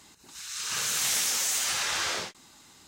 firework rocket ignition
Ignition sound of a firework rocket
firework, fireworks, ignition, launch, new-years, rocket, stereo